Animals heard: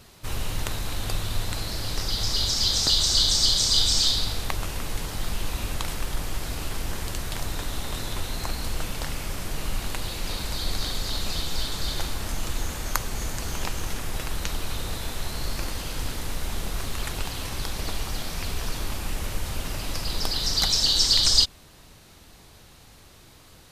Black-and-white Warbler, Black-throated Blue Warbler, Ovenbird